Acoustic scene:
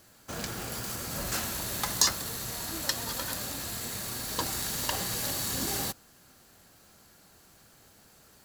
restaurant